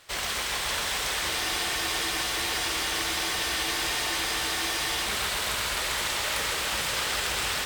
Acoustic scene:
park